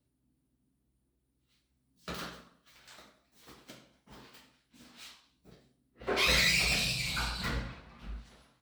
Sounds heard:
door open close, footsteps, wardrobe drawer open close